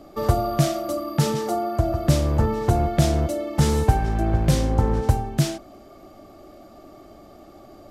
A mysterious beat for your mysterious projects!
thriller, mystery, Suspenseful, tense, adventure